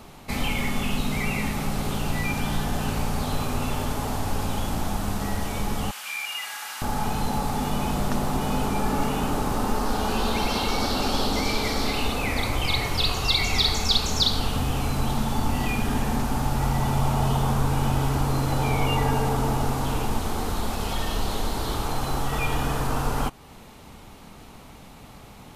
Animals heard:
Black-capped Chickadee, Ovenbird, Red-breasted Nuthatch, Rose-breasted Grosbeak, Wood Thrush